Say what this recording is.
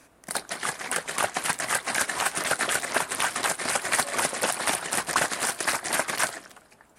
Liquid bottle shaking long
Liquid shaking sound
Liquid, bottle, can, shaking, water